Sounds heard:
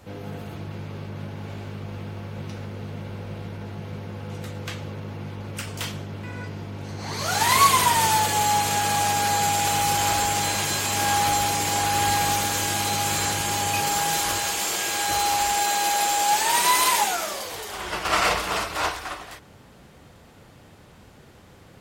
microwave, vacuum cleaner